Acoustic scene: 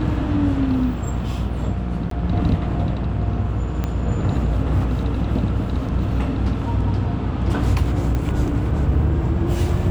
bus